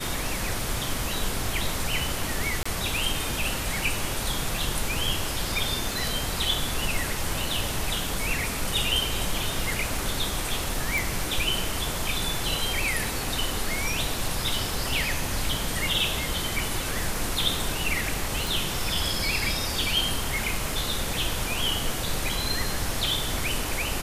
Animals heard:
Black-headed Grosbeak, MacGillivray's Warbler, Orange-crowned Warbler